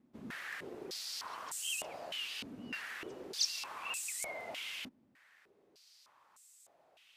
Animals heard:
Blue-naped Mousebird